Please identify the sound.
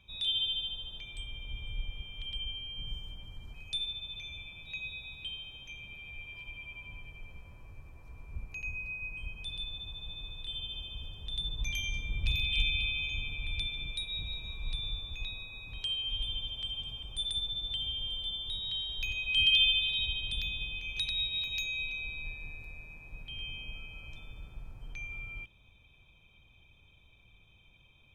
Wind Chimes 2 1 17 Lincoln Ne 25 degrees
The sounds of my lesser wind chimes as a northern front blew through on February, 2, 2017. Temperature 20-degrees Fahrenheit.
chimes, Lincoln-Nebraska, Nebraska, tubular-bells, wind, wind-chimes